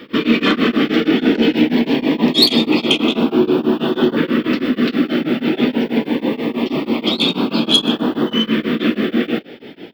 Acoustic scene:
park